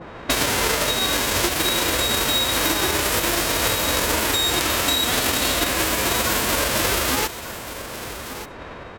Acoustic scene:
subway station